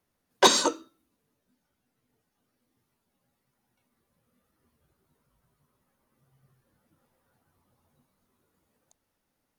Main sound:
cough